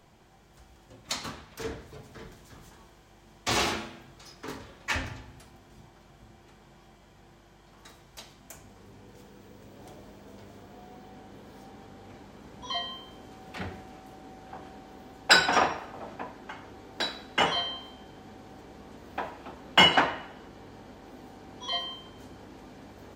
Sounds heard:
cutlery dishes, microwave, phone ringing, wardrobe drawer open close